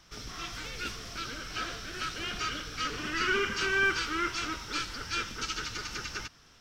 Hornbill flyby
A recording of a black and white casqued hornbill as it flew overhead. This was taken around 6.30am in the gardens of a holiday resort on the shore of the island of Bugala, Uganda. Nice surround sound quality. Recorded on Zoom H2
bird, bugala, hornbill, kalangala, nature, uganda, wildlife, zoomh2